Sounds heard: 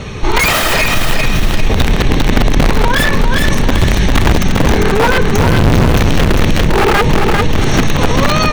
cat, domestic animals and pets, animal